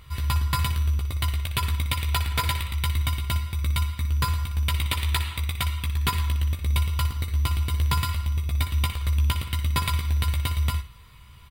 Loop made with Propellerheads Reason with a good sub base. 130 bpm